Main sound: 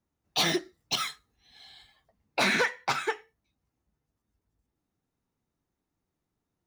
cough